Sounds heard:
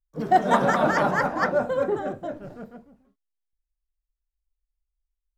chuckle and chortle, laughter, human voice